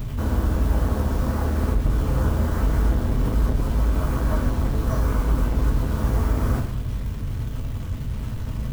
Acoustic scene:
park